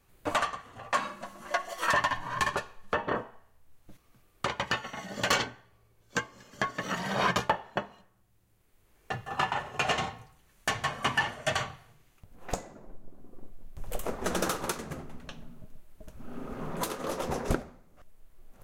KITCHEN SFX
This collection of kitchen sound effects was captured on a Tascam DR-07. I carried the recorder around the kitchen opening and closing drawers, the refrigerator, and clattering/clanking plates and silverware. I even did a water pour into a drinking glass. After recording I edited the sounds in ProTools using a variety of compression and limiting plugins. I hope you find this useful.
dishes, drawer-close, drawer-open, kitchen, refrigerator, silverware, water-pour